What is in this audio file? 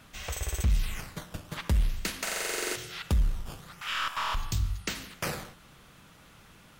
Glitch Drum loop 9a - 2 bars 85 bpm
Loop without tail so you can loop it and cut as much as you want.